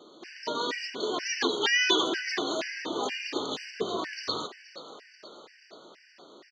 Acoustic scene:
park